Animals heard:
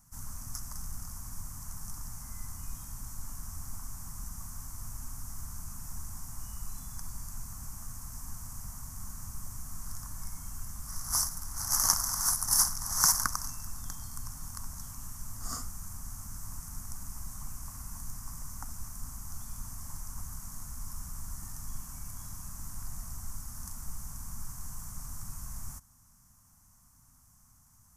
Hermit Thrush, Red-eyed Vireo